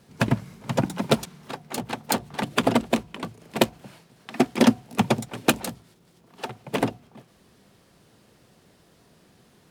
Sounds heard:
mechanisms